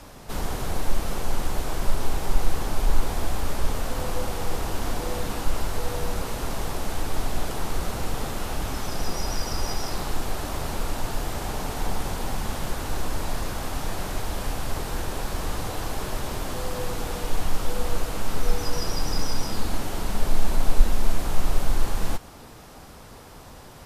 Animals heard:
Yellow-rumped Warbler